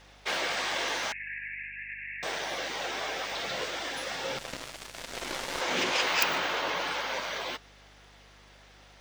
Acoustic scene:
park